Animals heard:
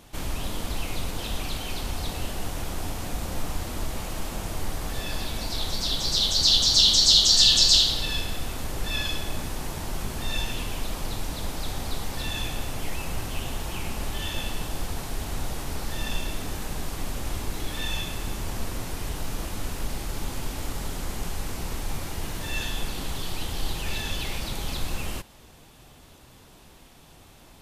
Blue Jay, Ovenbird, Scarlet Tanager